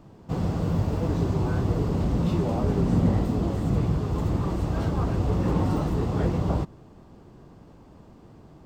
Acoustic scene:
subway